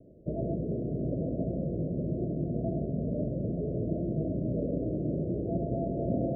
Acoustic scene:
subway station